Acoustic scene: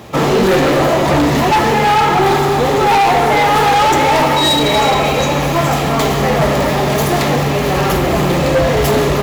subway station